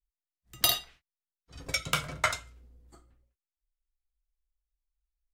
cutlery utensil spoon fork knife down plate nice detail roomy